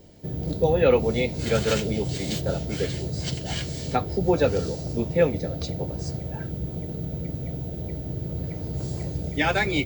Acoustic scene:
car